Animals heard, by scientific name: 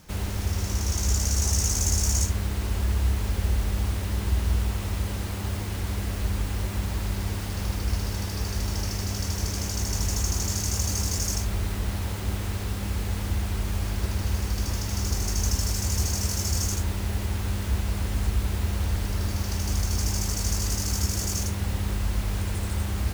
Chorthippus biguttulus